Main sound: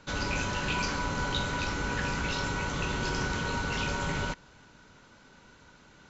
pump